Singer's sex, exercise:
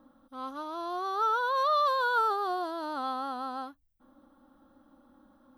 female, scales